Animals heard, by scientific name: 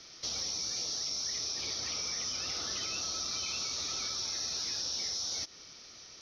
Magicicada septendecim